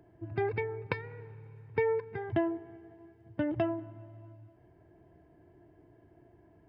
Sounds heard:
electric guitar, guitar, plucked string instrument, musical instrument, music